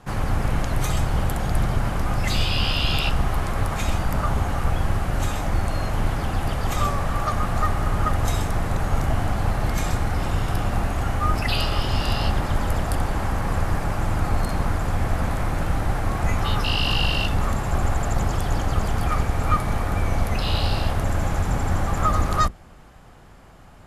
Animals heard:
Canada Goose, Common Grackle, Red-winged Blackbird